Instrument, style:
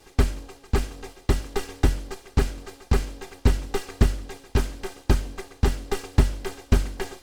drum kit, rock